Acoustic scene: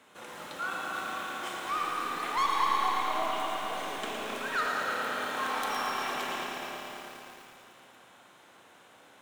park